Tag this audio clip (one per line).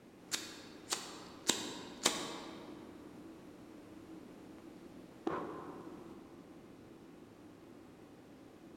blowing
fire
lighter